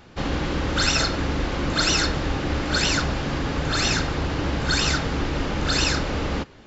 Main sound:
slide rail